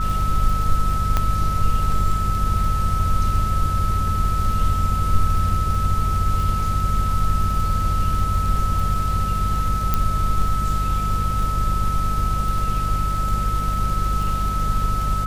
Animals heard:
Hermit Thrush, Red-eyed Vireo